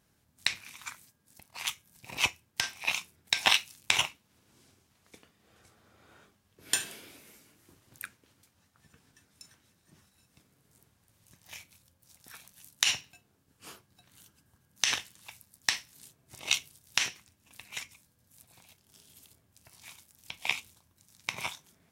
GRabación de un plato, luego plato roto, y plato con puré. Recording a plate, then broken plate and bowl and mash.